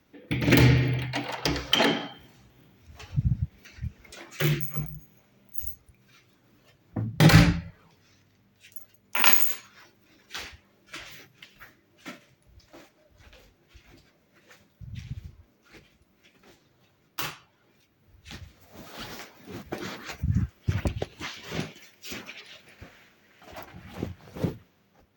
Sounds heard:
door open close, footsteps, keychain, light switch